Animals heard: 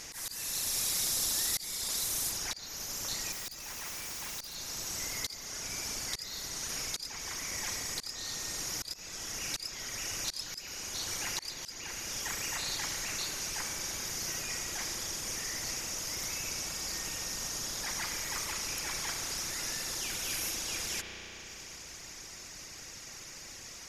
Black-faced Antthrush, Buff-breasted Wren, Hauxwell's Thrush, Russet-backed Oropendola, unidentified bird